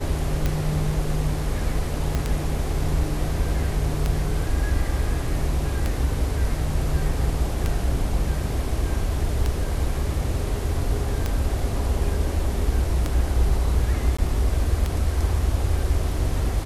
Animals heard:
American Crow